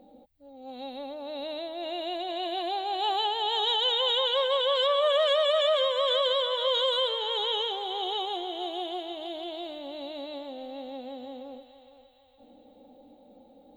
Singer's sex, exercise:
female, scales